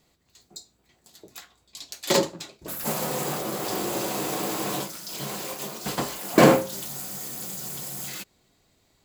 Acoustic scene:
kitchen